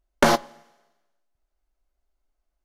SNARE GOLDY CLAR
bass, dnb, hits